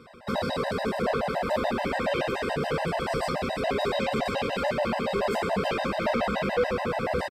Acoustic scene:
subway station